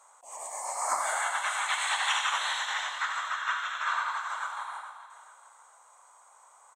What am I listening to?
I made this in a recording session of making noises into the microphone and I really enjoyed how it turned out.
To me this sounds like a broken up, evil kind of laugh or something like that. So I went with the name of, "Ghastly Cackle". I hope someone finds a use for it because I think it turned out well but I'm not creative enough to put any of my own sounds to use which is why I upload them for other people to use. And if you are putting this into some sort of project like a video or something of the sort, I'd really love to see how it turned out.
Thanks!